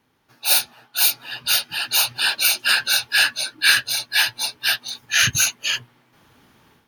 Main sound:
sniff